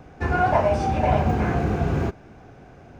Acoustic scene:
subway